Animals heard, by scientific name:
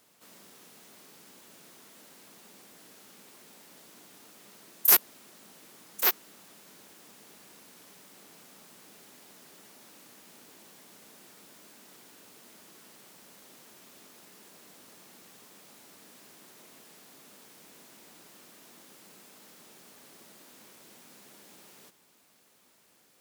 Ephippiger terrestris